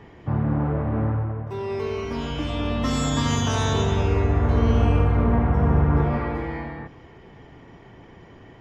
A short meditation theme for games, movies or whatever you want. Enjoy
ambience, peaceful, quiet, samples, smile, vst, xpand